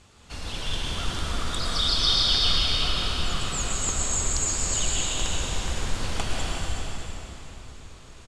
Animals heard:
American Crow, Black-and-white Warbler, Mourning Warbler, Red-eyed Vireo